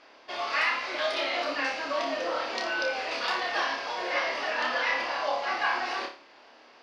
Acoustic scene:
restaurant